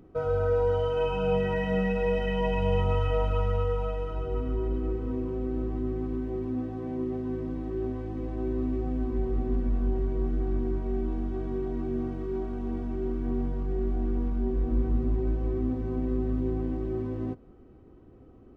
Calm synth music
ambience, atmosphere, Calm, cinematic, electro, electronic, movie, music, sci-fi, synth